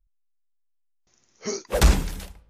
HammerAttack game voice for rpg for rpg games.
attack, fighting, game, rpg, sound